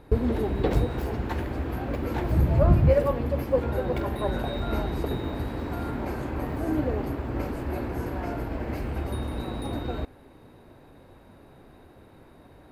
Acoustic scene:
street